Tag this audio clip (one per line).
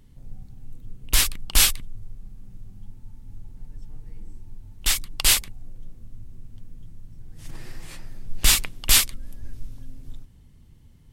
espirrar
perfume
sprey